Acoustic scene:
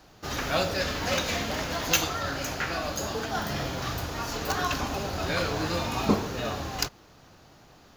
crowded indoor